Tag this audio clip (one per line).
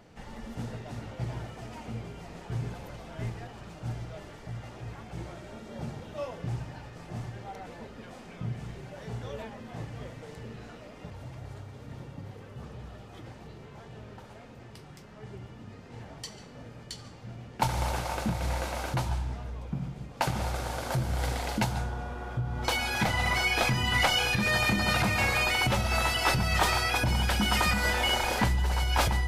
street
bagpipes
band